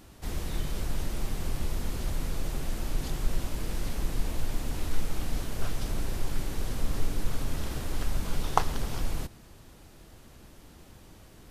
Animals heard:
Blue-headed Vireo